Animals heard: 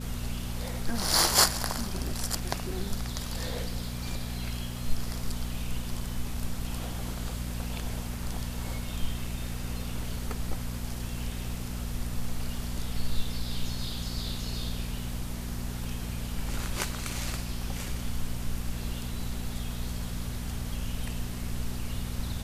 Hermit Thrush, Ovenbird, Red-eyed Vireo